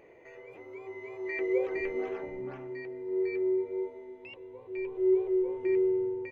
dnb fx
This is a soundpattern which I created with reaktor.
abstract, digital, drumandbass, drumnbass, dub, effect, electric, experimental, fx, noise, sfx, sounddesign, strange